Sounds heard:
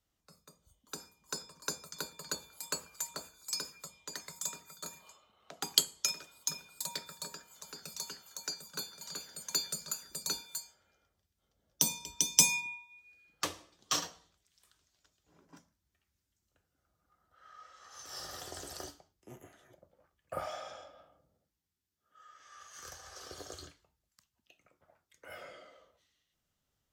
cutlery dishes